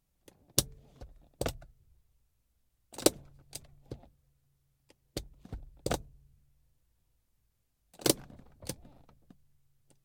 Clip featuring a Mercedes-Benz 190E-16V e-brake (or handbrake) being applied and released. Recorded with a Rode NTG2 about 1" away from the handle. Some handling noise and leather noise from the seat apparent.
e-brake, engine, benz, dyno, vehicle, car, vroom, ebrake, handbrake